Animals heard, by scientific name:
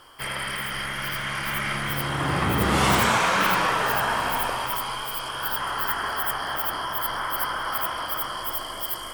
Platycleis intermedia